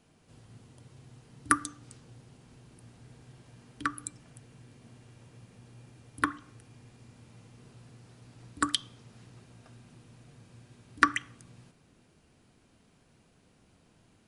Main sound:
drip